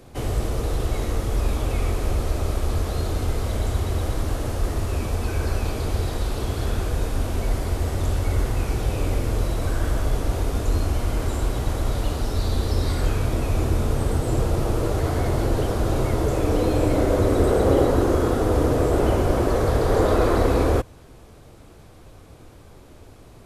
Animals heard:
Common Yellowthroat